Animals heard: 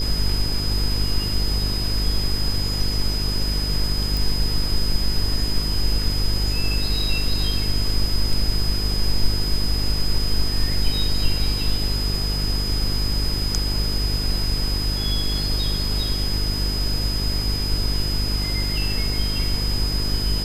Hermit Thrush